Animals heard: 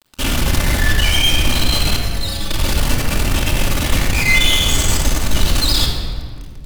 Blue-headed Vireo, Wood Thrush